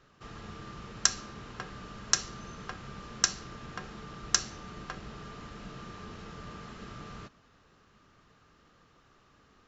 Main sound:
valve